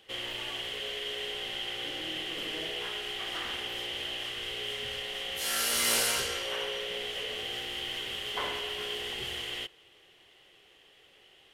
Sounds of a woodshop in Mexico, there is a saw in the background, some sanding and wood sounds